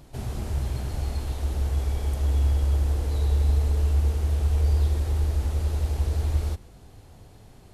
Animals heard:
Song Sparrow